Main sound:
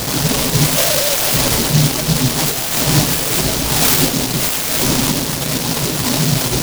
sniff